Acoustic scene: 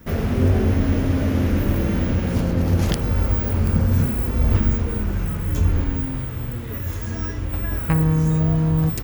bus